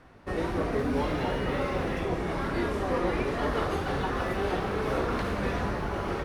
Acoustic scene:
crowded indoor